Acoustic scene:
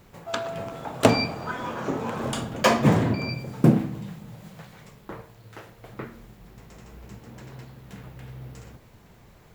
elevator